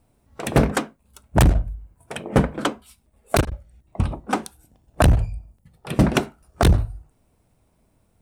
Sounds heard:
slam, car, motor vehicle (road), vehicle, door, domestic sounds and home sounds